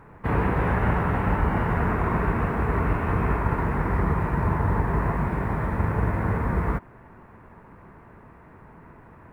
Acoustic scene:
street